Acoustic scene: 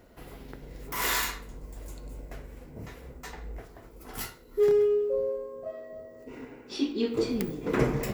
elevator